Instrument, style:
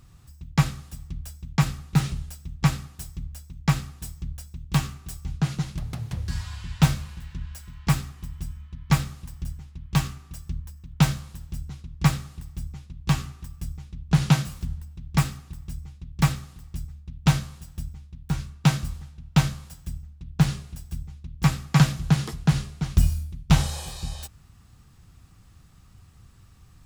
drum kit, rock